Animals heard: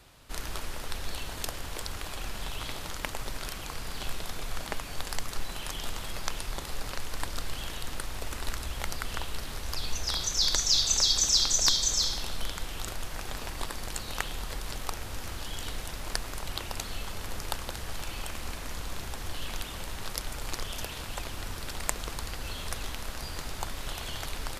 Eastern Wood pewee, Ovenbird, Red-eyed Vireo